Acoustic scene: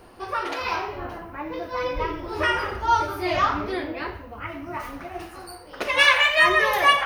crowded indoor